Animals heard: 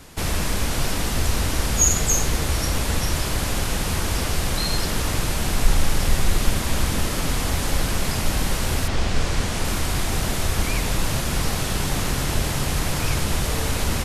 Yellow-crowned Euphonia